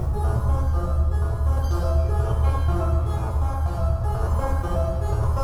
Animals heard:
American Robin, Red-winged Blackbird